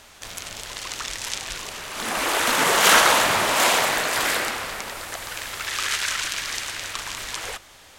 Sea Water on pebbles
Close-up recording of the peculiar sound made by water washing the pebbles on the beach of Etrétat (Northern France).
sea, beach, pebbles, water, seashore, field-recording